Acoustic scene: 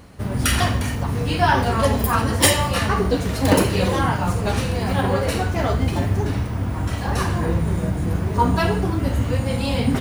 restaurant